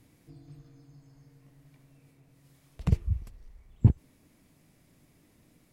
Recording of urban garden ambience. Fairly quiet, but lots of twittering birds. From 1.50 to 3.24 a plane comes in from distance and flies all the way past. Recorded on Zoom H1.